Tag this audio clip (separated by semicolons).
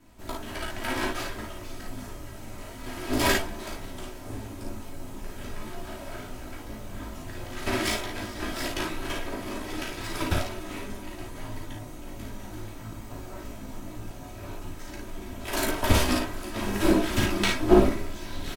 cage; design; hay; metal; moving; Sound